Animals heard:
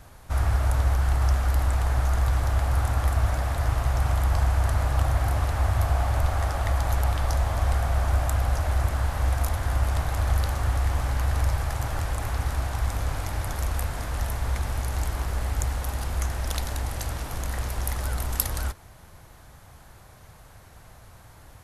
American Crow